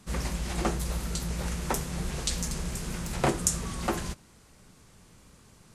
Rain drops falling near an Olympus DS-40.
ambience, drip, drop, rain, weather